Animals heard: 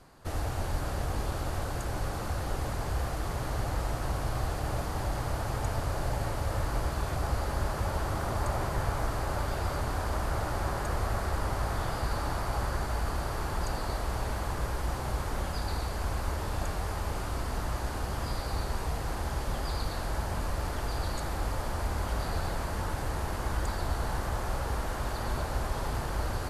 American Goldfinch